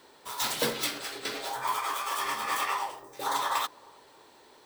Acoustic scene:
restroom